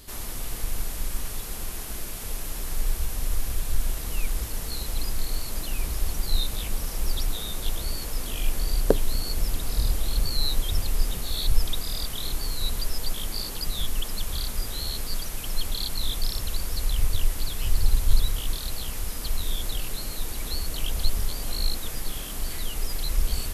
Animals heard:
Eurasian Skylark